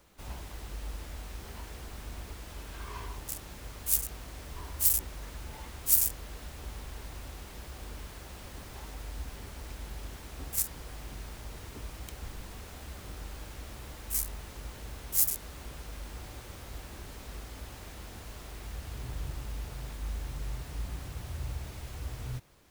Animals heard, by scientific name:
Chorthippus corsicus